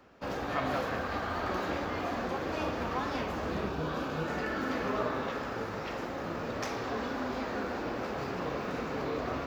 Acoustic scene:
crowded indoor